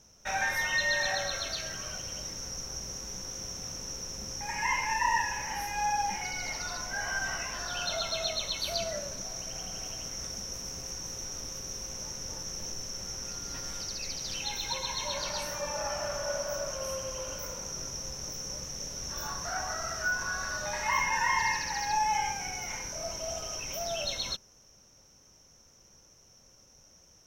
Amanhecer no bairro Curiachito.
Data: 02/jun/2016
Horário: 04:00
Gravado com gravador de mão Sony PCM-D50.
Som captado por: Maria Clara Arbex.
Este som faz parte do Mapa Sonoro de Cachoeira
Dawn in Curiachito neighborhood.
Date: Jun/02/2016
Time: 04:00 A.M.
Recorded with handy recorder Sony PCM-D50.
Sound recorded by: Maria Clara Arbex.
This sound is part of the Sound Map of Cachoeira City
amanhecer, ambience, birds, cicada, cigarra, curiachito, curiaxito, dawn, field-recording, galos, nature, natureza, p, roosters, ssaros, varanda